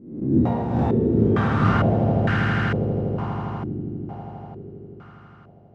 FX Hit Down
Just an effects sound made in FL studio